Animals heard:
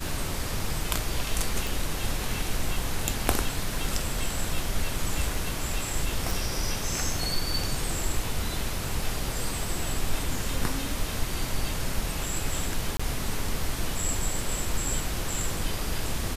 Black-throated Green Warbler, Golden-crowned Kinglet, Red-breasted Nuthatch